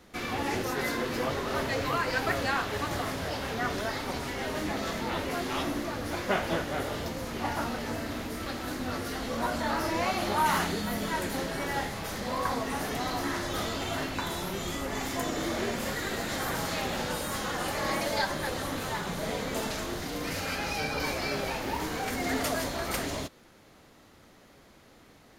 Changi Airport 1
This is just over 6 minutes of sound from Changi Airport (Termnial 1) walking around the duty-free shopping area. This is a carpeted space and one of the busiest international hubs. The 'white noise' you can hear in a few places are water-falls and water features. A few announcements can be heard along with snippets of various conversations in the crowd, these become more frequent at in the second half of the recording.
crowd, field-recording, binaural, changi-airport, singapore, terminal-1, airport, announcement